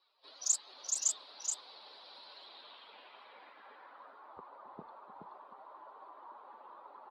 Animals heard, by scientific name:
Pholidoptera aptera